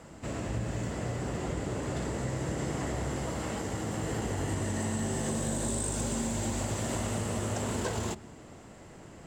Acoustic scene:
street